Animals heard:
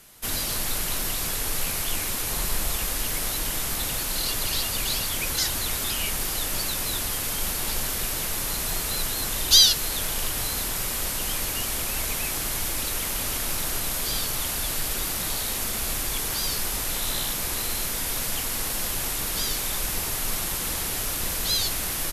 Eurasian Skylark, Hawaii Amakihi